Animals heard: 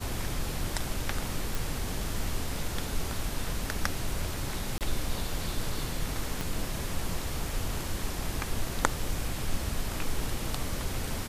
Ovenbird